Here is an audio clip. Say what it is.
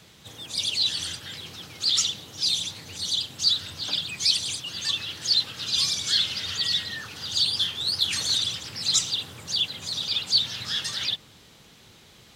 20070228.starlings.sparrows
Starling calls and Common Sparrow chirps